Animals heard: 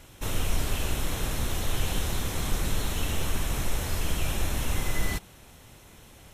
Hermit Thrush, Ovenbird, Red-eyed Vireo